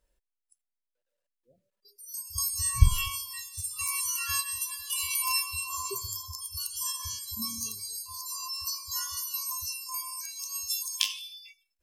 This is a foreground sound. This is the sound of Chinese Iron Balls. It is a metal and heavenly sound. They have been cleaned noise that was in the sound. The sound has been recorded with a Zoom H4n recorder.
balls, chinese, clang, heavenly, iron, metal, metallic, ting